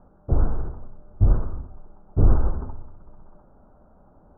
Crockery Shaker 01a x3
All of the crockery being shaken by builders (with sledgehammers) demolishing an old conservatory next door.